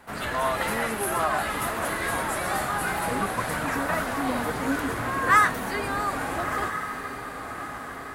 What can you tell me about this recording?
0163 Shopping street 2 Myeong-dong
People in a shopping street. Walking and talking.
20120212
field-recording, korean, seoul, steps, korea, voice